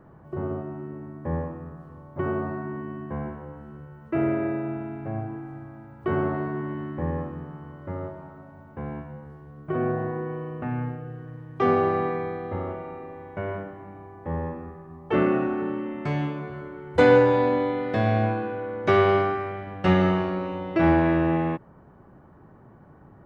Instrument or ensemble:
solo piano